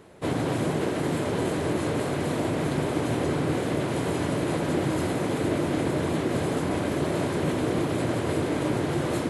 Room Tone Office Building Bathroom Air Conditioner Run
street, nature, ambiant, effects, europe, vehicles, urban, animals, effect, tone, ambient, ambiance, animal, carnival, water, fx, carnivals, sound, air, ambience, atmosphere, vehicle, outdoors, sfx, background